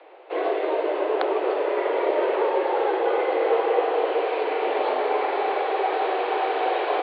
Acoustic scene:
subway station